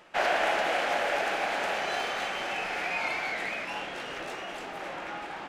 Football-match Cheering Large-crowd Ambience .stereo
Loud cheer at the start and falls quickly
Recording of the football game at Wimbledon Stadium, sitting in the upper stands, the cheering crowd is rather distant leading to some losses high frequencies
Recorded in stereo with spaced A/B Omni
cheers, crowd, fans, football, game, match, shouting, soccer